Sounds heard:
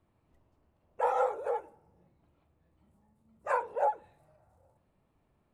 bark, dog, domestic animals and pets, animal